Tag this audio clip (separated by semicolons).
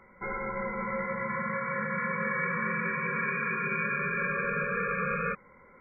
drone; whistle